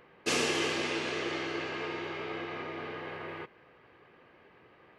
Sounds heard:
crash cymbal, cymbal, percussion, musical instrument, music